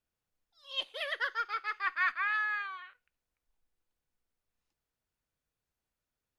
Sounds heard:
laughter, human voice